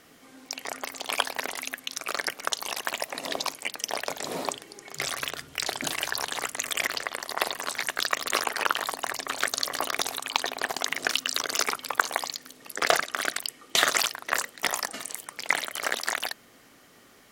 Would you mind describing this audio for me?
recorded while stirring noodles with tomatoes sauce in a pot
greasy, stirring, snort, slick, slime, noodles